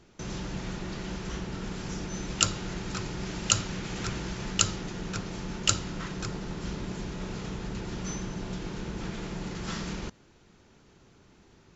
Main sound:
valve